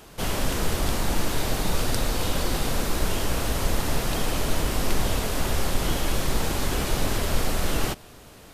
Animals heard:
Ovenbird